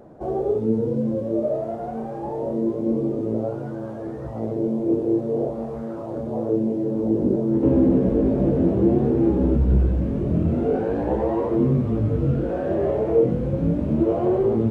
A siren noise. From the creator of "Gears Of Destruction" enjoy these sounds.